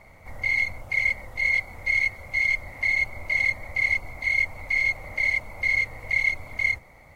Some distant traffic noise. 30 seconds.